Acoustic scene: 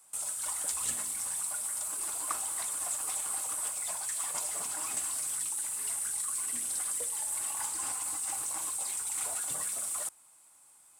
kitchen